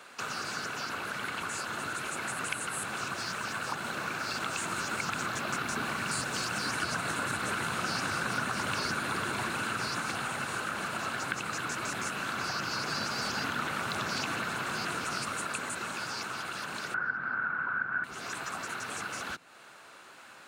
Underwater creatures in creek
So I put my hydrophones in the upper reaches of the Baron River (Mount Hypipamee National Park, far North Queensland - Australia) expecting to hear only gurgling and bubbling, but to my surprise there was some aquatic creatures communicating (sounds a little like crickets). I suspect it's either a fish, crustacean or insects of some sort. Recording chain: Home made hydrophones from Panasonic WM61-A - Edirol R09HR.
aquatic-sounds, atherton-tablelands, baron-river, Baron-River-Australia, creek, hydrophones, mount-hypipamee-national-park, mystery, rainforest, underwater